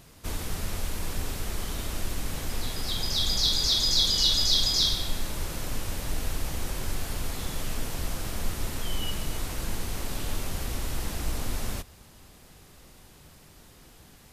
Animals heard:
Blue-headed Vireo, Hermit Thrush, Ovenbird